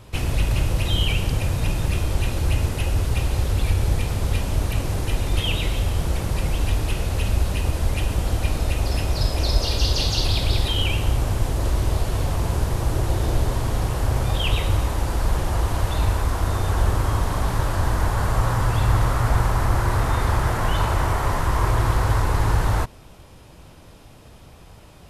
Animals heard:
Great Crested Flycatcher, Yellow-throated Vireo